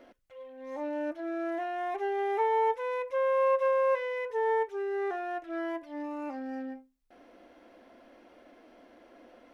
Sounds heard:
wind instrument and woodwind instrument, musical instrument, music